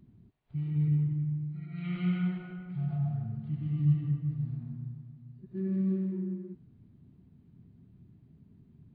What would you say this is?
scary sound
Sinister monster sound with large room reverb. Created by making silly noises and slowing them down.
monster, boop, room, creepy, scary, spooky, ghost, sinister, tunnel, horror, haunted